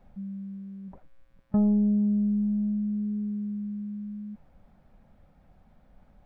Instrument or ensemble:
electric guitar